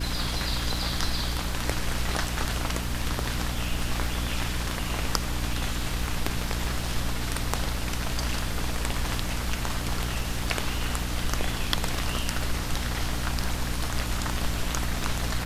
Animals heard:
American Robin, Ovenbird